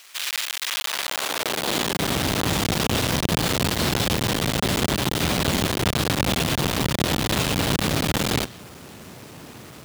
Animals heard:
Black-throated Green Warbler, Golden-crowned Kinglet, Red-eyed Vireo